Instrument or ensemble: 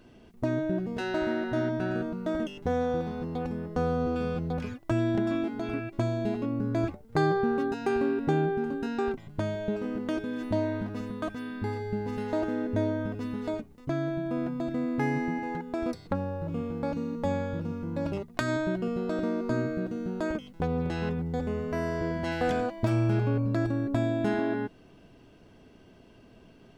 acoustic guitar